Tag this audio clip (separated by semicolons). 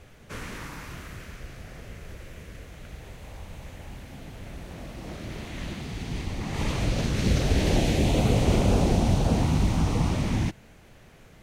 ocean; waves; field-recording; water